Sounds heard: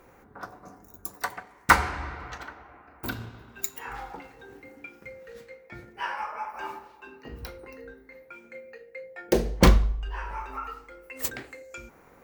door open close, phone ringing